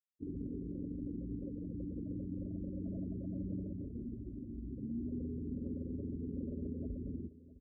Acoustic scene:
car